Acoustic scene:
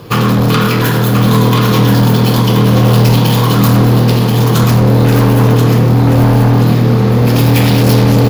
restroom